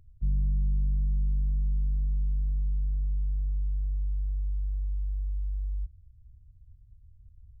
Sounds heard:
piano, keyboard (musical), musical instrument, music